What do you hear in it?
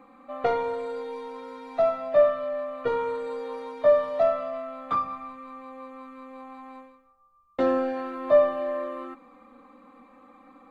reverberated sad happiness loop
happy, sad, loop